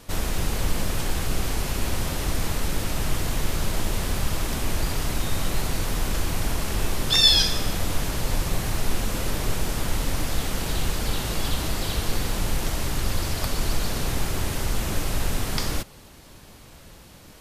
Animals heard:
Blue Jay, Chestnut-sided Warbler, Eastern Wood pewee, Ovenbird